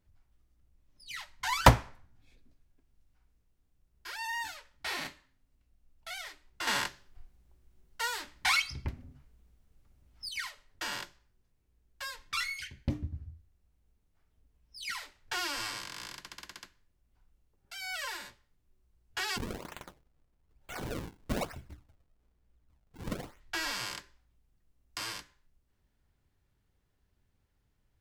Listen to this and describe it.
cupboard door wood open close creak fast and slow many
close, slow, creak, cupboard, door, wood, open, fast